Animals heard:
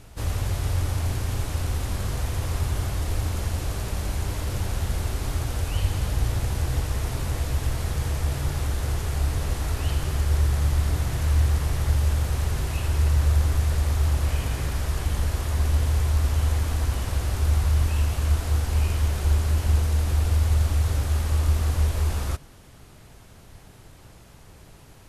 Great Crested Flycatcher